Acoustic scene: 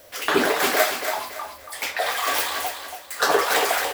restroom